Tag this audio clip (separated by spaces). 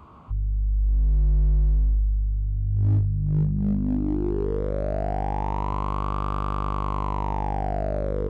sound robot